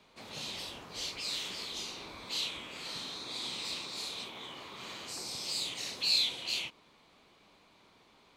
birds1-thriller-0o
another bird species (sorry I'm not ornithologist; some 'apple eaters'), recorded in Poland. this is the reference octave. while it sounds normal, next shifts in octaves uncover really scary sounds and textures, like godzilla or some dinosaurs. recording taken with zoom H2.